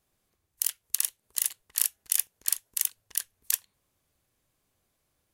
Spinning revolver cylinder 5
Spinning through the chambers of a revolver. recorded with a Roland R-05